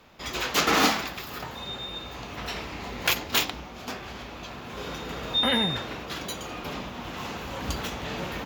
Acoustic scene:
restaurant